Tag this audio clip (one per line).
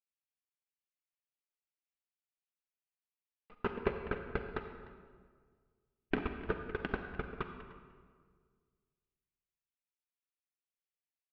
box
shaking
foley